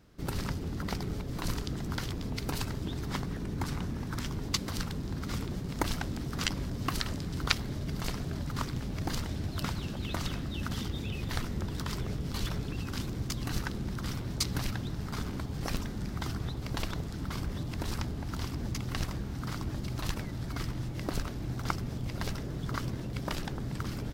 Coniston30Jan2016
Walking through the Suburb of Coniston in the City of Wollongong, Australia, early one morning...
nature, field-recording